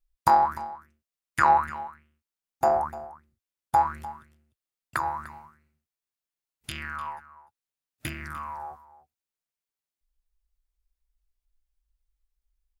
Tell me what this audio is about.
BOINGS Jews Harp
"Boing" effects created with a jews harp, recorded with a Rode NT1A condenser mic
spring, jaw-harp, jews-harp, boing